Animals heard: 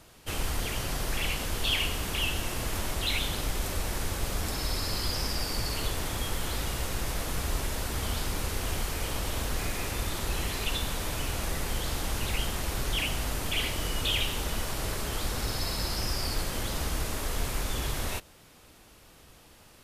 Orange-crowned Warbler, Western Tanager